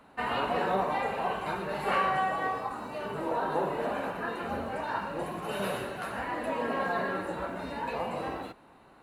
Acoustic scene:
cafe